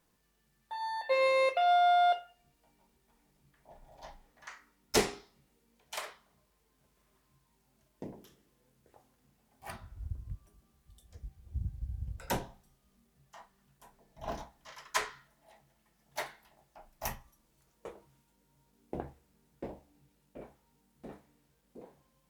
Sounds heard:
bell ringing, door open close, footsteps, keychain